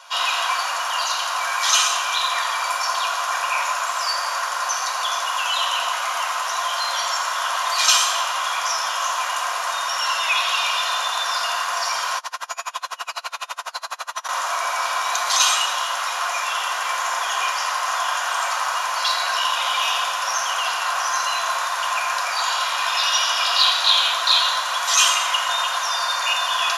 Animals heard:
Common Grackle, Red-winged Blackbird, Song Sparrow